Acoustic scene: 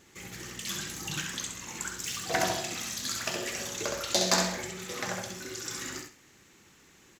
restroom